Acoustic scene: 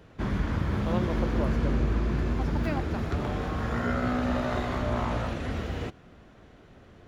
street